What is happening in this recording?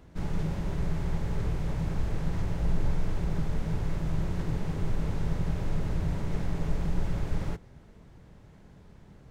soundscape: indoor01
This is a recording of an indoor soundscape using the primo EM172 electret mic elements through a Zoom H4N handheld recorder in the plug in power mic jack.